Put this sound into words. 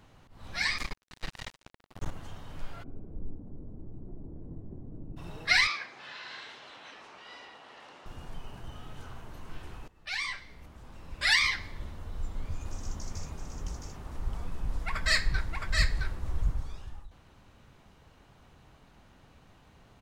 various exotic birds
Exotic paradise birds
exotic, birds, jungle